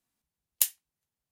Gun trigger pull 5
Pulling the trigger on a revolver (dry fire). recorded with a Roland R-05
dry, fire, gun, pull, revolver, trigger